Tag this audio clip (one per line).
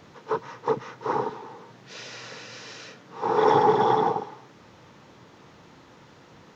Breathing
Respiracion
Man